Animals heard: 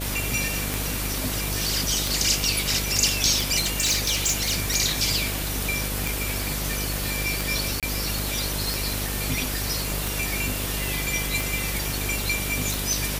White-browed Sparrow-Weaver